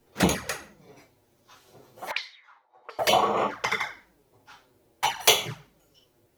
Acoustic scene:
kitchen